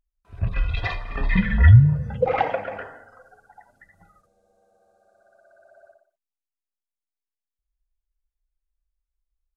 A digital imaginary bubble
short, strange, aqua, sound-design, water, unreal, liquid, Fx, filter, bubble